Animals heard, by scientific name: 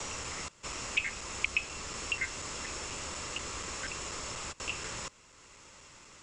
Boana bischoffi, Sphaenorhynchus surdus